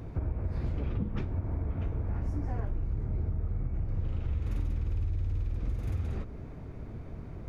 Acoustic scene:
bus